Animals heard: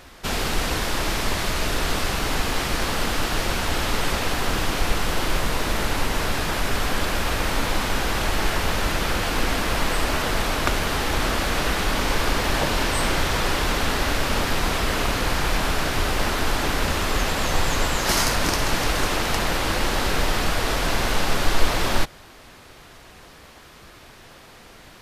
Black-and-white Warbler